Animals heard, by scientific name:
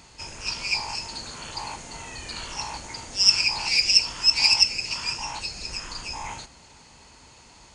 Dendropsophus minutus, Dendropsophus nanus, Physalaemus albonotatus, Scinax fuscovarius